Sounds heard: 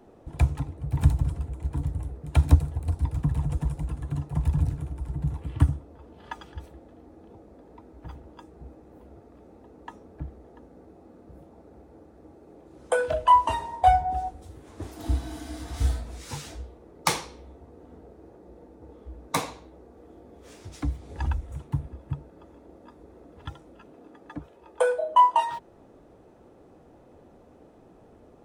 keyboard typing, light switch, phone ringing